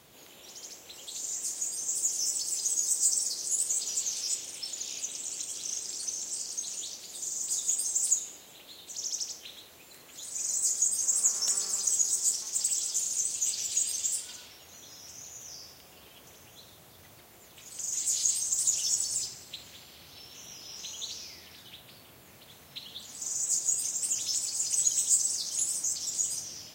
Spring pine forest ambiance. Warbler, Serin, Chaffinch, Crow and Blackbird can be heard among others, along with soft wind on trees and some insects flying around. Wind strength increases by 1:40, and at 4:30 an aircraft overheads but other than that quite pristine. Sennheiser MKH30+MKH60 into Shure FP24 and Edirol R09 recorder.
Recorded near Hinojos (S Spain)